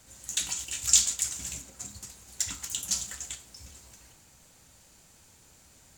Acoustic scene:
restroom